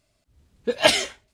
Accidentally sneezed while recording, idk if its useful.